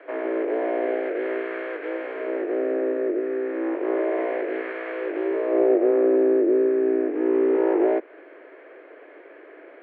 ORAL BRASS
Toothbrush Oral B
Open, Rec, House, Loop, Bass, Multisample, Sample, Trash, Field, Off-Shot-Records, Home